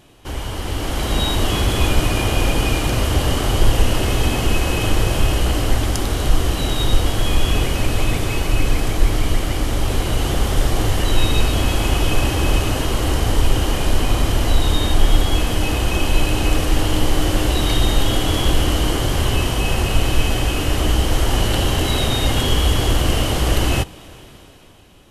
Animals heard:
Black-capped Chickadee, Tufted Titmouse